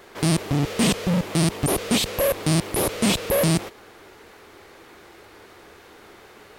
Similar to other electronic percurrion loops in the pack, but a bit more glitchy.
Made with a Mute Synth 2.